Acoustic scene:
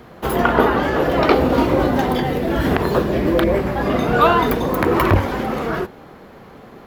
crowded indoor